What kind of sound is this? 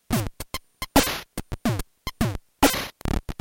shuffly and crunchy
nintendo, lsdj, loop, gameboy